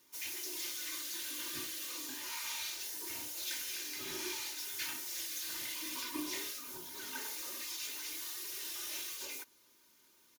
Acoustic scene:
restroom